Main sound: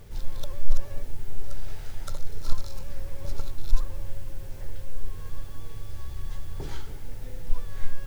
mosquito